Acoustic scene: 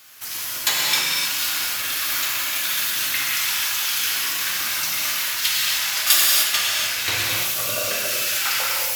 kitchen